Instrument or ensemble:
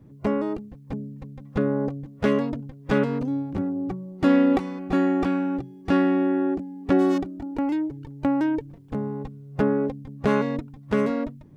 acoustic guitar